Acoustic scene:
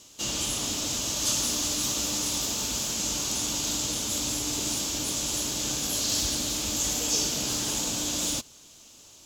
subway station